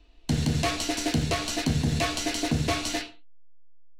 amen break with an amp effect applied